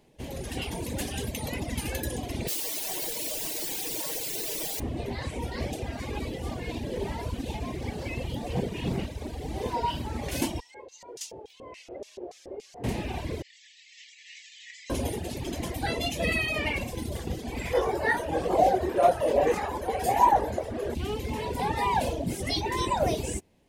Exterior ambience at Albuquerque BioPark Zoo. Childrens' voices. Footsteps. Recorded quad (L,R,LsRs) with a zoom H2n in surround mode.